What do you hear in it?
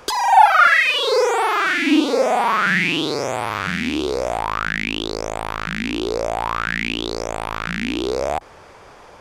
These samples come from a Gakken SX-150, a small analogue synthesizer kit that was released in Japan 2008 as part of the Gakken hobby magazine series. The synth became very popular also outside of Japan, mainly because it's a low-cost analogue synth with a great sound that offers lots of possibilities for circuit benders.
analog, electronic, gakken, hardware, japan, kit, noise, sound, sx-150, synth, toy